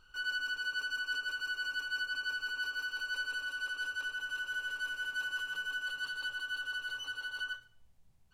violin tremolo F#5
tremolo, violin